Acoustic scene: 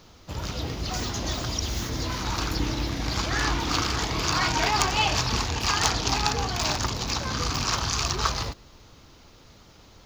park